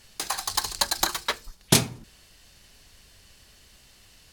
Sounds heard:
thump and thud